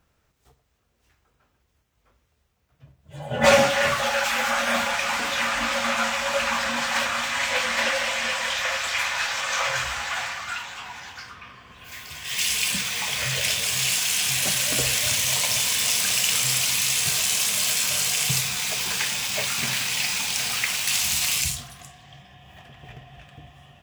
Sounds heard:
running water, toilet flushing